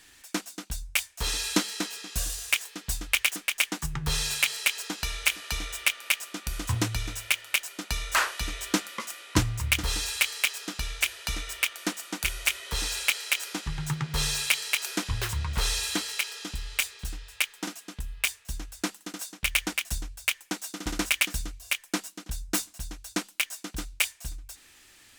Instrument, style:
drum kit, latin